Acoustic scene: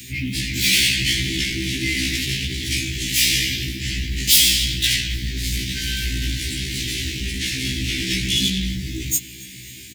elevator